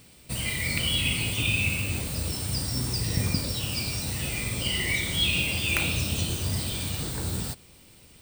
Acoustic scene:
park